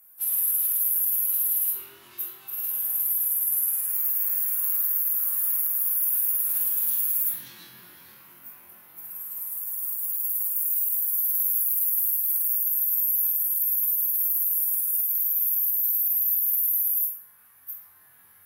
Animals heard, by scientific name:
Orchelimum gladiator